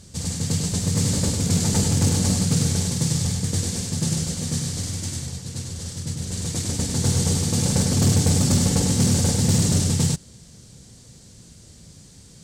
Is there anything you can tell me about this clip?
drum fragments music composition toolbox
music, toolbox, drum, fragments, composition